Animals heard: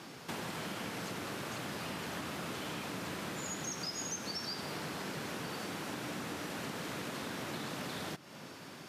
Brown Creeper, Ovenbird